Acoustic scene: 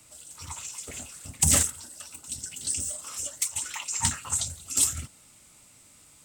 kitchen